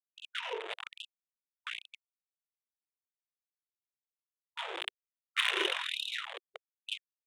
Monster belches + watery belches
Noises I made with my mouth into a Superflux PRO-268A and then heavily processed using compression, multitracking and messing around with formants and pitch.
A collection of belches and burps, with some rather disgusting watery belches at the end.
At some point in the future I'll cut these files up into smaller pieces and remove irrelevant parts.